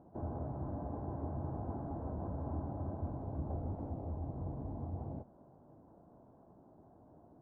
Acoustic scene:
car